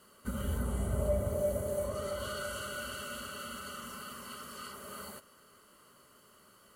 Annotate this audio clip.
Whispering Man
Vocal: Mr ROTPB
Recorded Tascam DR-05X
SFX conversion Edited: Adobe + FXs + Mastered
Soumdscape, effects, fx, Atmosphere, Horror, Ambient, Noise, Movie, Alien, Creatures, Futuristic, Voice, Field, space, Radio, Scary, Recording, Sound, Film, Vocal, Dark, Man, SFX, Cinematic, Whispering, sound-effects